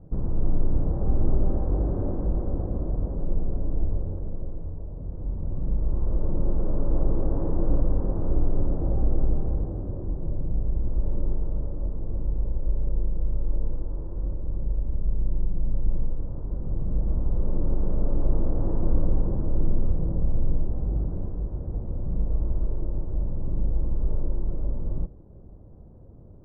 Sand and Wind Atmo
Amb, Ambiance, Ambience, Ambient, Atmo, Atmosphere, Cinematic, Creepy, Dark, Drone, Eerie, Environment, Fantasy, Film, Horror, Movie, Oriental, Sand, Scary, Sci-Fi, Sound, Sound-Design, Spooky, Strange, Wind